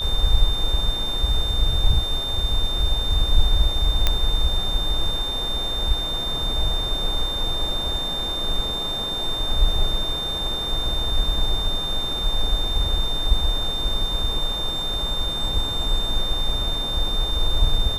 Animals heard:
Golden-crowned Kinglet